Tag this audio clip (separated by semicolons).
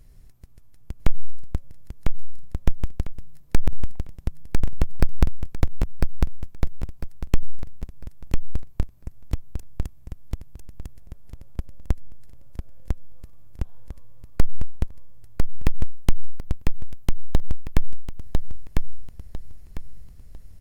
flicker; light; strobe; stroboscope